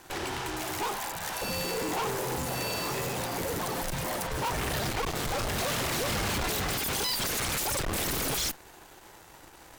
Offensive requiem for a slimy reverend
Remix of a few samples that can be found here:
anger, brutal, crush, drum, funny, glitch, mangled, noise, noise-dub, non-art, rage, silly, useless, voice